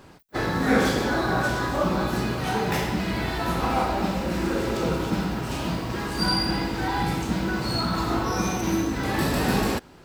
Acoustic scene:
cafe